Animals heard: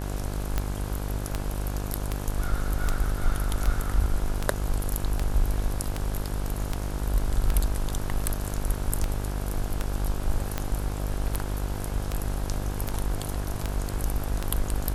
American Crow